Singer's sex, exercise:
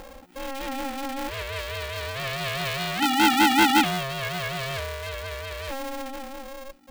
female, arpeggios